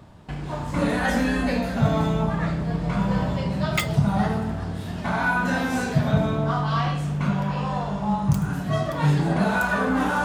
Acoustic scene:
cafe